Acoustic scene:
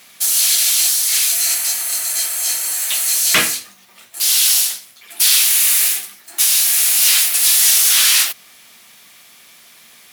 restroom